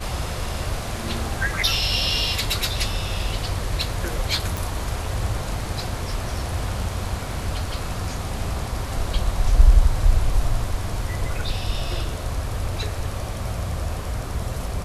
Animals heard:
Red-winged Blackbird